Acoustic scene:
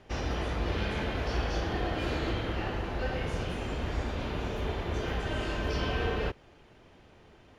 subway station